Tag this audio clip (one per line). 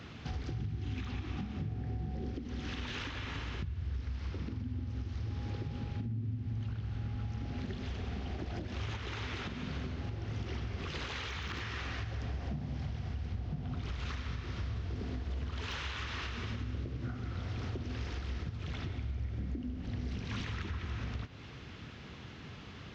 wind
water
atmosphere
field-recording
ambient
soundscape
ambience
weather
nature